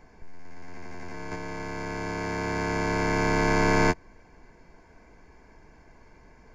spongeous-buildup
Digital garbage, looped, gets louder.